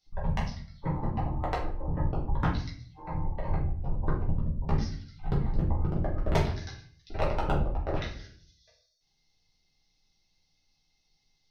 Here are a few more sounds created while I block my mic while I record during another day at school. I create these sounds by having my hand partly over the mic while I record. This one I recorded and for some weird reason it was a lot longer than usual, but I hope you enjoy it anyways. Here is a link to a little bit short one(I guess it is medium length):